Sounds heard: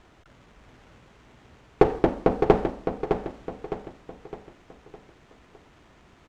knock, door, domestic sounds and home sounds